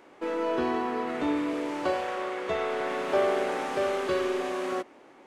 Final Fantasy Style Loop
A smooth Final Fantasy or maybe Kingdom Hearts style loop, gentle, cinematic and videogamish.
beach, ensemble, fantasy, final, gentle, harmonic, s, smooth, soundtrack, waves